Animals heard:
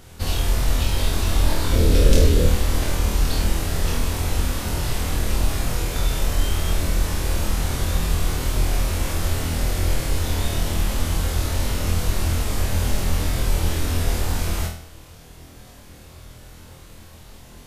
Black-capped Chickadee, Yellow-bellied Flycatcher